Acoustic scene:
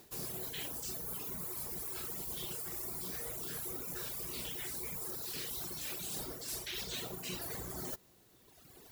restroom